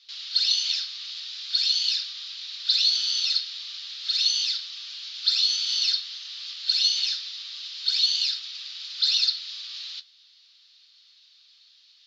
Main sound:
slide rail